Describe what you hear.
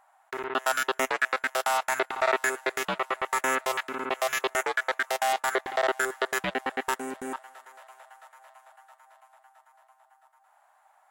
hard trance synth line